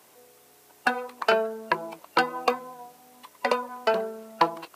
Plucked Violin sequence from a loop
Taken from part of a looped piece I did last night via my iPad and a looper app, TF Looper. I played this on electric violin plugged in through an iRIg interface. The section was then pitched down in the app.